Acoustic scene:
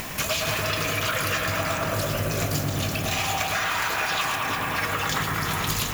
kitchen